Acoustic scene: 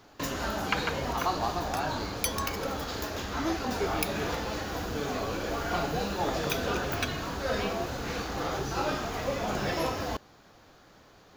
restaurant